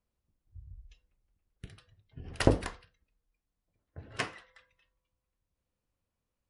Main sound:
washing machine